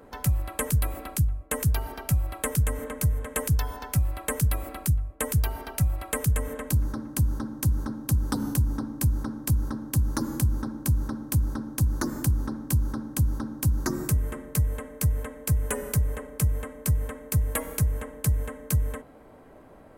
Big Room House Loop
just a big room drop loop with different variations and such.
You Don't have to, but its the most you could do :)
bounce, house